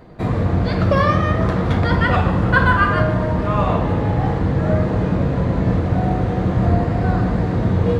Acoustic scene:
park